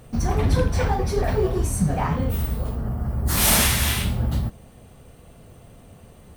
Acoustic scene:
bus